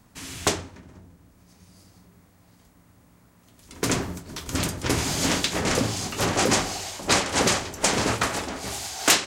Opening and closing paper sliding door 01
Opening and closing paper sliding door.
door, japanese, paper, sliding